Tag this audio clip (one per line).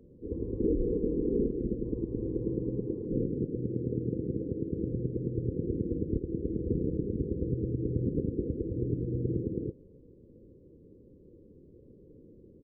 ambience
ambient
atmosphere
claustrophobic
cold
communication
cosmic
drone
field-recording
hyperdrive
hyperspace
industrial
interior
interstellar
radio
sci-fi
soundscape
space
spaceship
transmission
vessel